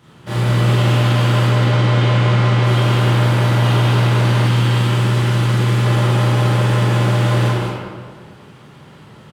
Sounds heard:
microwave oven, domestic sounds and home sounds